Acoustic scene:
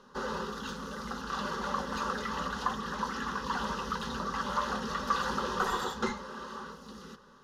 kitchen